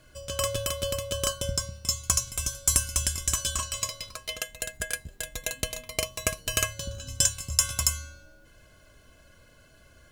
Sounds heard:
tap